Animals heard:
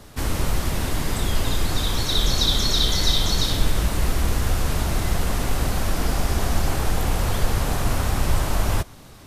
Black-throated Green Warbler, Ovenbird